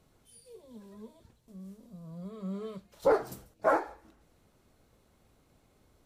My dog "greeting" guests at my front door.
Recorded on a Pixel 3 phone and cleaned up in Audacity.